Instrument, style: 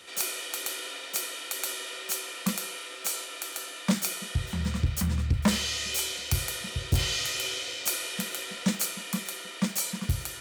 drum kit, jazz